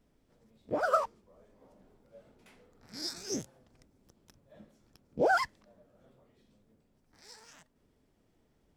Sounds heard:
zipper (clothing), domestic sounds and home sounds